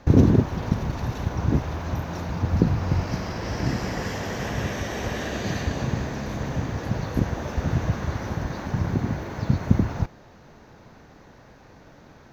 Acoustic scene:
street